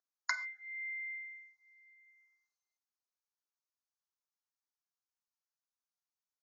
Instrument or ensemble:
hand chimes